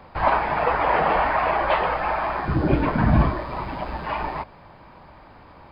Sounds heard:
thunder, thunderstorm